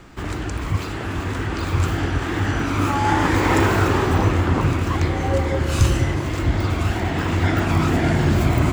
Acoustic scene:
residential area